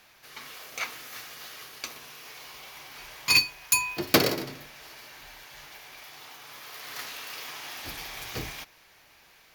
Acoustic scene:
kitchen